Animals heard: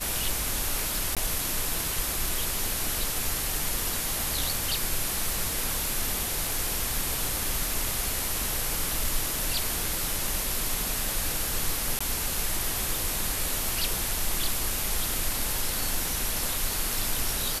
Eurasian Skylark, House Finch